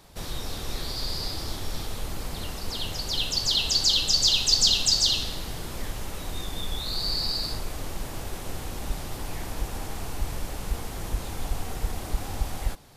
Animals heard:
Black-throated Blue Warbler, Ovenbird